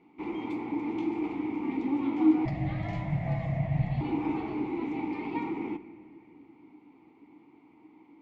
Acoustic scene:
cafe